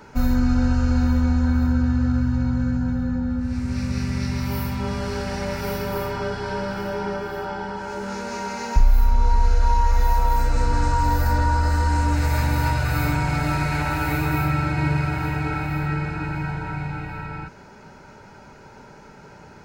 Cyberpunk Urban Walk
This is a soundscape I created for a ballet company of modern dancers. I wanted to create a musical ambient for a dancer to imagine to be in a cyberpunk futuristic scene and walking through a grey atmosphere where big, dark buildings, broken cars, dirty streets and heavy clouds are constantly oppressive. I basically used two synths to make it. Everything was recorded and mastered with Logic 9. The drones in the first part (no rhythms) are made with iZotope Iris. I've put three sounds of blowing wind and a white noise. With Iris you can choose different frequencies on sound samples you put in and play them like drones (forward, backward, both); plus you can add some reverb, delay, distortion. I added Space Design (Logic's reverb designer) to emphasize the effect of drones' motion. Last I used Ohmicide (from Ohm) for a little compression and harmonic distortion. When the rhythm comes in I used another Ohm plugin called Symptohm. It's a wonderful synth for drums, bass and pads.
ambient, atmosphere, ballet, dancing, dark, deep, drone, grey, modern, pad, sound-design, soundscape